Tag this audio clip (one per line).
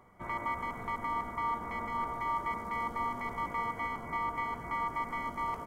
black-metal
code
dark
hell
message
morse
nocturnal
satan
scary